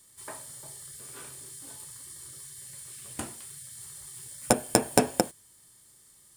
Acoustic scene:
kitchen